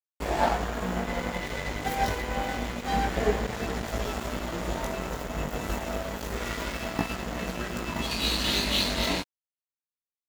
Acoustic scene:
subway station